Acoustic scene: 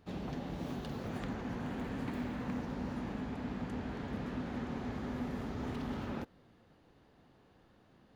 subway